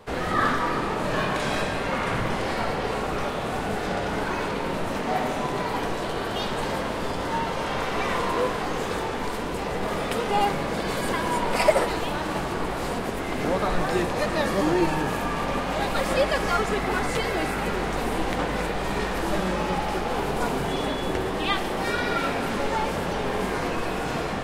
Atmosphere in the shop (Ikea) in the Omsk.
Walking near canteen places. Peoples talk, children voices. Deep echoes and noise.
Recorder: Tascam DR-40.